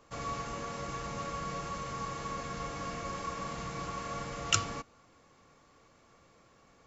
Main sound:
valve